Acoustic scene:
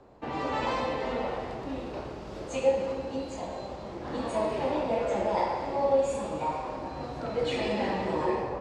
subway station